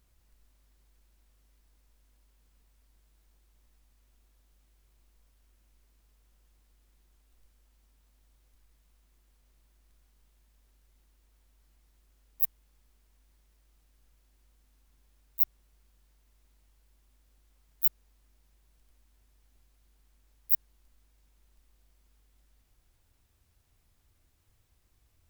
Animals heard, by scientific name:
Phaneroptera nana